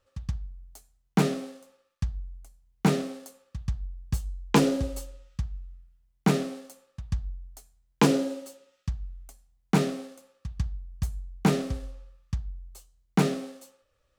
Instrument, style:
drum kit, hiphop